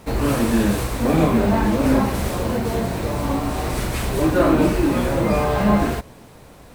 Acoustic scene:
cafe